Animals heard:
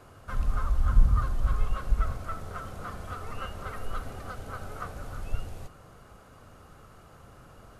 Canada Goose